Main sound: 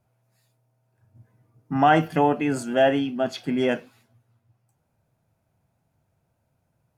throat clearing